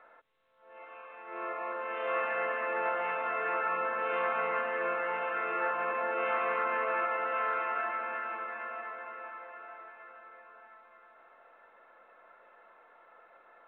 Whisper Too Quiet
A luscious pad/atmosphere perfect for use in soundtrack/scoring, chillwave, liquid funk, dnb, house/progressive, breakbeats, trance, rnb, indie, synthpop, electro, ambient, IDM, downtempo etc.
130-bpm, ambience, dreamy, effects, evolving, expansive, liquid, long, luscious, melodic, morphing, pad, soundscape, wide